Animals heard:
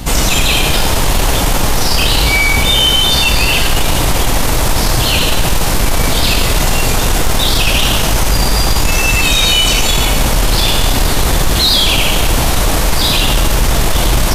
Black-throated Green Warbler, Blackburnian Warbler, Hermit Thrush, Red-eyed Vireo